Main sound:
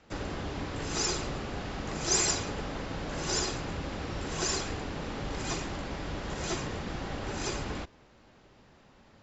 slide rail